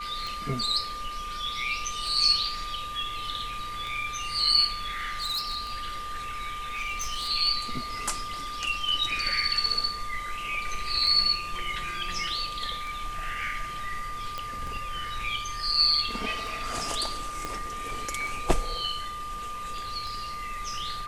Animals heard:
Apapane, Hawaii Akepa, Hawaii Amakihi, Hawaii Creeper, Omao